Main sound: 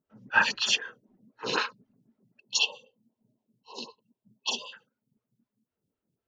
sneeze